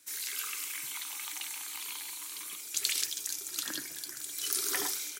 water run into cupped hands from bathroom tap
bathroom, cupped, from, hands, into, run, tap, water